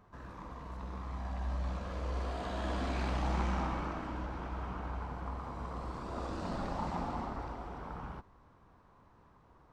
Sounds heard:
car passing by, traffic noise and roadway noise, motor vehicle (road), vehicle, car